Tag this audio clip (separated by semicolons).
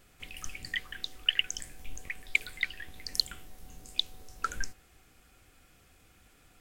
ambient; dribble; field-recording; flow; loop; noise; relaxation; relaxing; river; stream; trickle; water